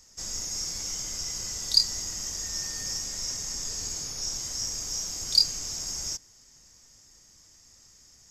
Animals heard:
Amazonian Motmot, Rufous-fronted Antthrush